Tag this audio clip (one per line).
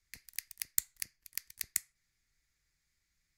0
cigarrete
crackle
egoless
lighter
natural
sounds
vol